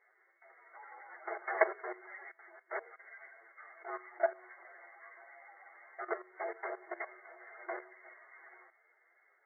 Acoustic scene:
kitchen